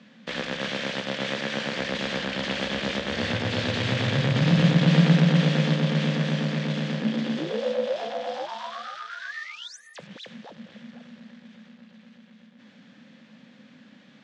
long sweep up fx 6
long sweep up fx usefull for film music or sound design. Made with the synth Massive, processed in ableton live.
Enjoy my little fellows
ambient, strange, sci-fi, tension, synth, pad, up, sfx, noise, uplifter, sound-design, effect, electronic, white, long, atmosphere, fx, sweep